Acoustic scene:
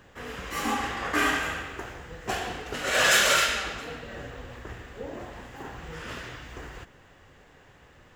restaurant